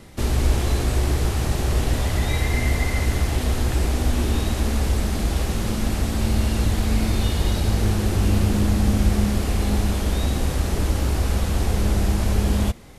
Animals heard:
Eastern Wood-Pewee, Pileated Woodpecker, Wood Thrush